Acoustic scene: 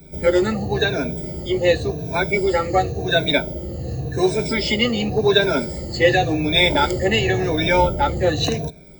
car